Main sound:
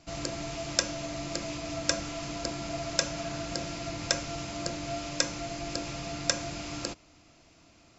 valve